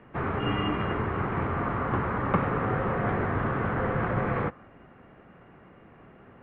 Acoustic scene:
residential area